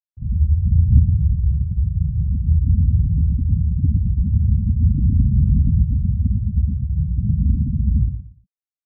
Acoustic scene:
bus